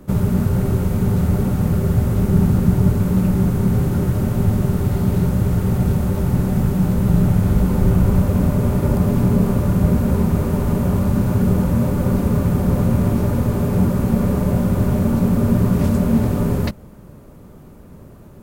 recording of my air vent